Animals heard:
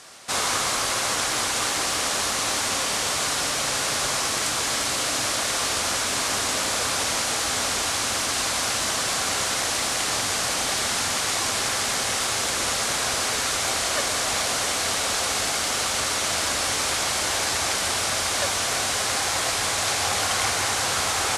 Canada Goose